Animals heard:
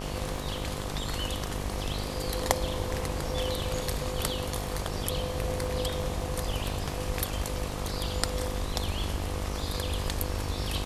Eastern Wood-Pewee, Red-eyed Vireo